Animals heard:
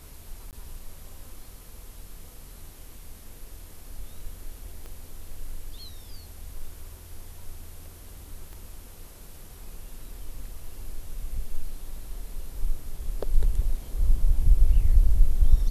Eurasian Skylark, Hawaii Amakihi